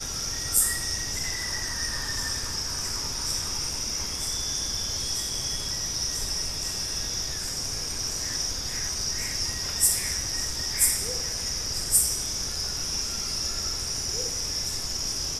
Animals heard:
Amazonian Motmot, Black-faced Antthrush, Collared Trogon, Gray Antbird, Plain-winged Antshrike, Thrush-like Wren